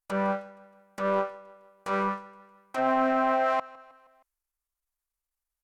Arcade Countdown
Synthesized countdown for games.
136bpm, cart, countdown, game, synth